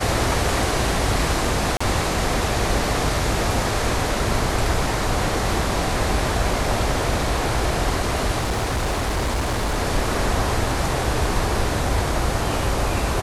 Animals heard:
American Robin